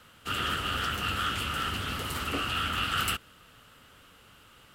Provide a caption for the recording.
Night ambience of frogs (I assume it's frogs) in the rice fields at the city limits of Hoi An / Vietnam. Decreasing rain. Towards the end, rain stopped completely, only drippings. Occasionally distant cars.
Binaural recording.
Date / Time: 2017, Jan. 11 / 00h46m